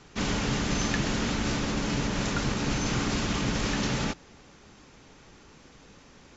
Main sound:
pump